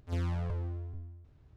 Picking some up
sound, game, effects